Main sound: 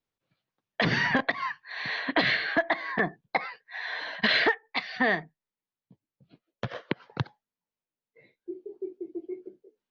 cough